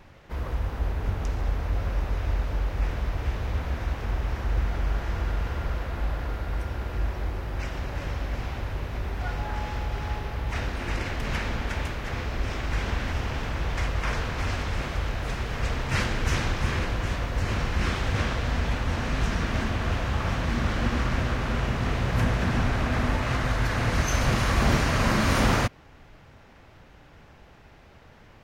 locomotive w whistle
The locomotive whistle and slowly makes passes